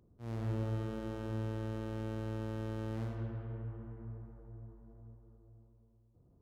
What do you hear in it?
Ship Horn Distant
This is a sound I made in Audacity. I just used a Sawtooth tone and just changed the pitches at the beginning and end. Added some reverb and bass.
sea, ship, horn